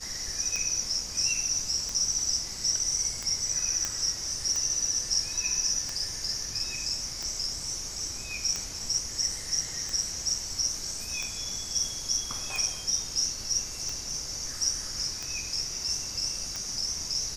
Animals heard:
Amazonian Barred-Woodcreeper, Amazonian Grosbeak, Black-faced Antthrush, Buff-breasted Wren, Hauxwell's Thrush, Screaming Piha